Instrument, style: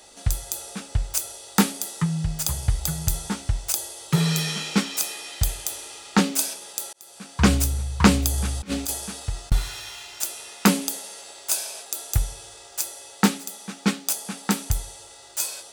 drum kit, jazz